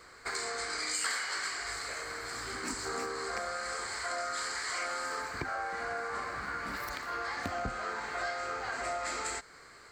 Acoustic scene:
cafe